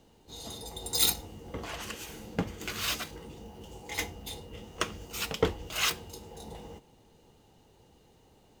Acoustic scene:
kitchen